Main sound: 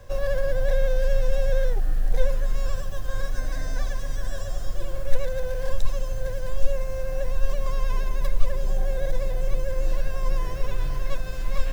mosquito